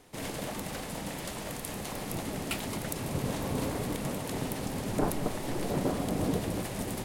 Thunder Rain Backyard
Thunder and rain bouncing off some things in my back yard.